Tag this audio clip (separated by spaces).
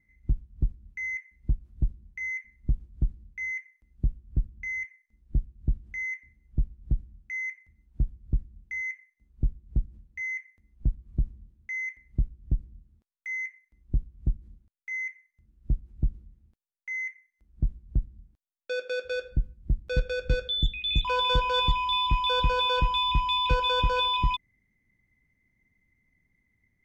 cardiac cardiac-arrest dead death dying ecg ekg failure heart heartbeat horror illness medicine poison shock sickness sudden-death